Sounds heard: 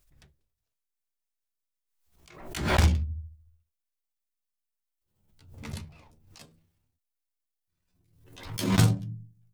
slam, thump and thud, door, domestic sounds and home sounds